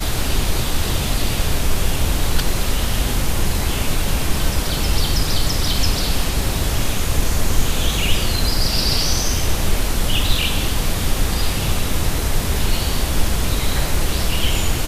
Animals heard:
Black-throated Blue Warbler, Brown Creeper, Ovenbird, Red-eyed Vireo